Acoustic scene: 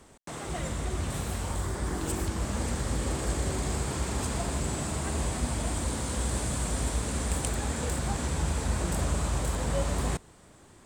street